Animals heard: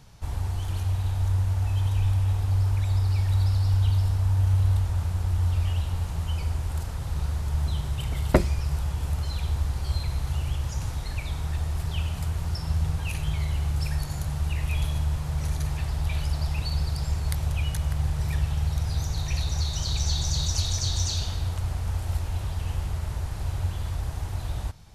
Common Yellowthroat, Gray Catbird, Ovenbird